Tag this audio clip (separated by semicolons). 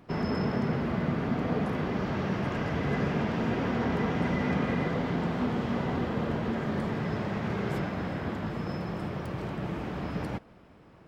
London; Park; Field-Recording